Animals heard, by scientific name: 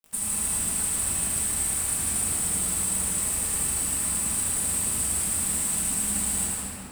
Tettigonia cantans